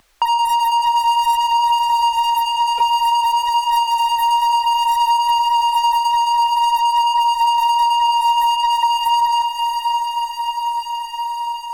19 Tehoste lasinsoitto8
A clean sound of playing a wine glass
glass, resonance, ringing, wineglass